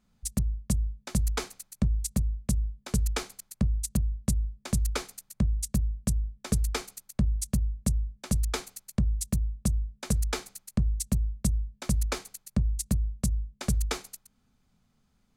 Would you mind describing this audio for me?
futuregarage-loop2
Here's a Future Garage drum break, snares on the 4th downbeat. 134.